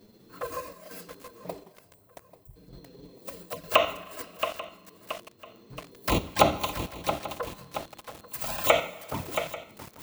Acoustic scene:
kitchen